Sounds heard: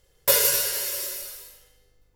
hi-hat, cymbal, percussion, musical instrument, music